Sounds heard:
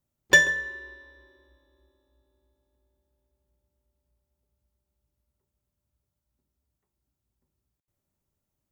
piano, keyboard (musical), musical instrument, music